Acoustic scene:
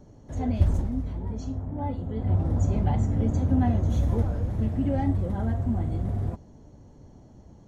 bus